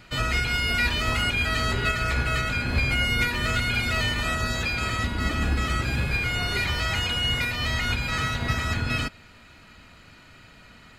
Kings Cross - Bagpipes outside Station
ambiance, ambience, ambient, atmosphere, background-sound, city, field-recording, general-noise, london, soundscape